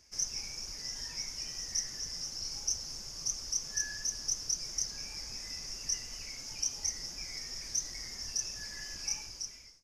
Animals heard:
Black-faced Antthrush, Hauxwell's Thrush, Olivaceous Woodcreeper, Purple-throated Euphonia, Screaming Piha, Spot-winged Antshrike